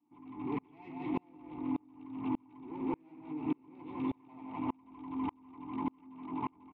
Warp speed cannot deliver enough energi.Capten Kirk is upset, but he relies on the skil that has prina nacine engineer Scott. The Warp genedator also charges one of the photon guns.Infact I bought a full set of blueprintss for the space Craft . Bought 20 A2 drawings for a lot of Money.
Star, Trek, SPACE, Enterprise